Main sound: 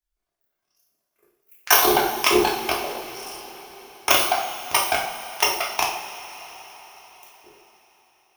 cough